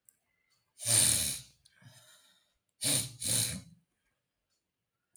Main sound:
sniff